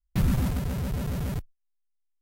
A retro video game explosion sfx.